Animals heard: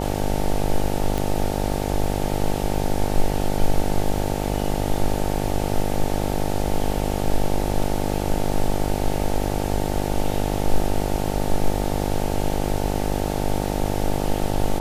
Red-eyed Vireo